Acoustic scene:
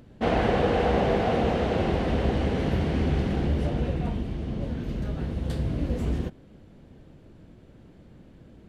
subway